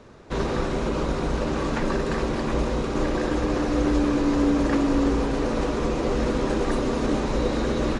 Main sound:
washing machine